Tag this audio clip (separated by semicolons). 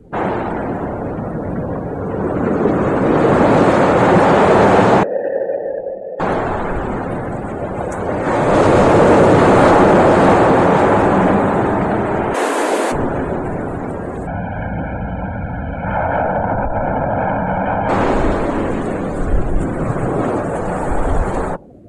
ocean; waves; field-recording; spain; coast; beach